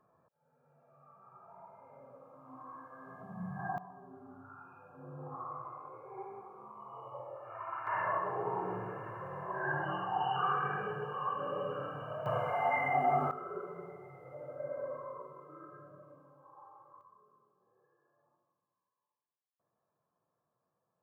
This sound was created by taking a recording of a bath emptying, slowing it down and running it through several passes of aggressive noise reduction. Processed in Cool Edit Pro.
noise-reduction, underwater